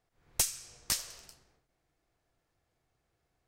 A pen falling into the floor
This sound was recorded at the Campus of Poblenou of the Pompeu Fabra University, in the area of Tallers in the corridor A-B. It was recorded between 14:00-14:20 with a Zoom H2 recorder. The sound consist in percussive and high frequency sound produced by the pens falling and impacting into the floor.
campus-upf, impact, floor, pen, UPF-CS12, percussive